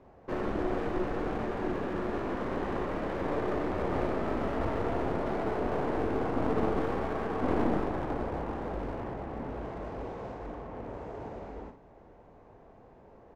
Llegada y partida de tren subterráneo
Underground train arrival and departure from station.
train, arrival, underground, departure, station